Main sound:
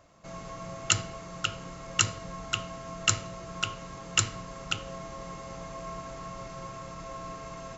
valve